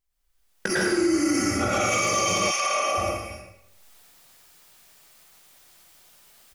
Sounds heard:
breathing, respiratory sounds